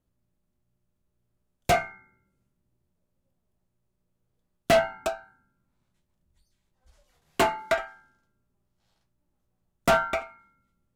Raw audio I used for a Ren-Faire anvil sound. (In the final version, I dropped the pitch.)